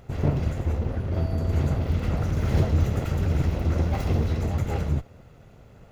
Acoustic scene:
bus